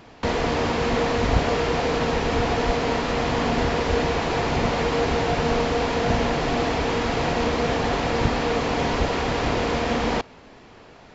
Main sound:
fan